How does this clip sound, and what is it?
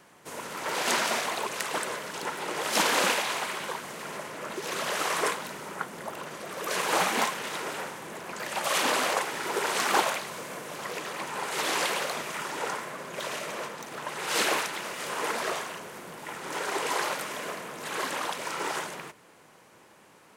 20130405 soft.waves.13
soft waves splashing on the beach at Pehoe Lake (Torres del Paine National Park, Chile)